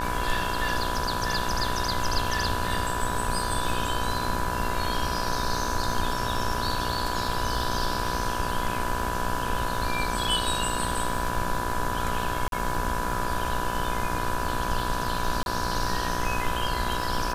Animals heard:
American Crow, Black-throated Blue Warbler, Blackpoll Warbler, Blue Jay, Chestnut-sided Warbler, Eastern Wood pewee, Hermit Thrush, Indigo Bunting, Ovenbird, Red-eyed Vireo, Wood Thrush